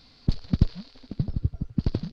Burried Alive Loop
Everyones nightmare brought to you in electro form.
bend, bending, bent, circuit, circuitry, glitch, idm, noise, sleep-drone, squeaky, strange, tweak